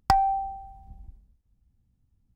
SanzAnais 79 G4 -doux a
a sanza (or kalimba) multisampled
african, kalimba, percussion, sanza